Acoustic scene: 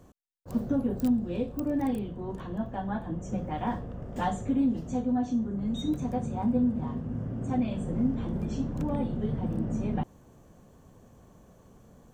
bus